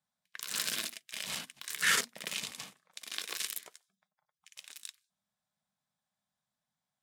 After the foot crushes the egg shell on the tile, it then proceeds to press while rotating back and forth, as if to make sure a bug is dead, or something. See the pack description for general background.